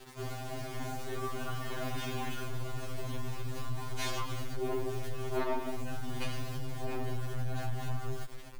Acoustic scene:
cafe